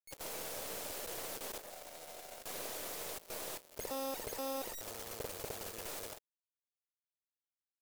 Glitch sound from RAW PDF
A raw PDF file loaded into audacity, giving a nice glitch sound
digital, electronic, glitch, noise, sound-design